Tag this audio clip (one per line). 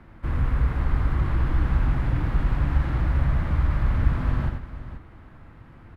binaural
city
city-park
midnight
park
soundscape
traffic
turia-garden
urban